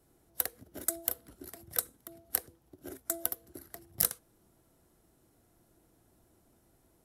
Mogalyn Sequencer Rebuilt
Plucked sounds from a Mogalyn sequencer.
instrument, pluck, recorded